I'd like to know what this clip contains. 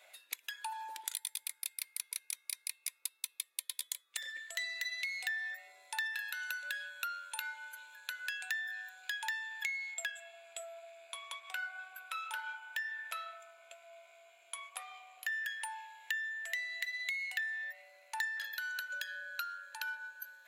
small MusicBox
Recorded Zoom H4n
antique, musicbox, tune, toy, mechanism